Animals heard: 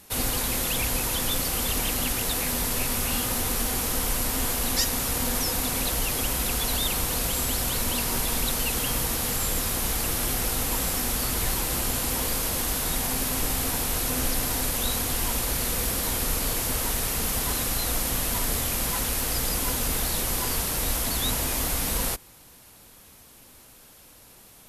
Hawaii Amakihi, House Finch